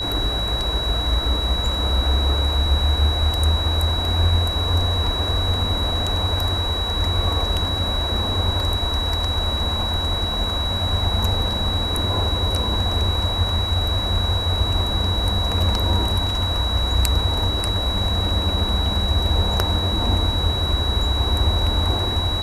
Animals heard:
unidentified bird